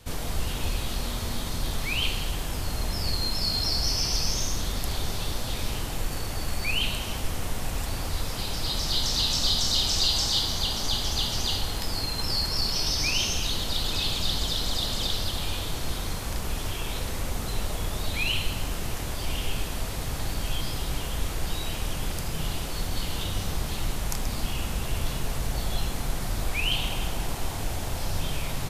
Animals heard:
Black-throated Blue Warbler, Black-throated Green Warbler, Eastern Wood pewee, Great Crested Flycatcher, Ovenbird, Red-eyed Vireo